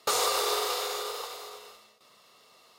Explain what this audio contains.
A cymbal created using mic-noise. Layered with a previous hat sound, which was also created using mic-noise.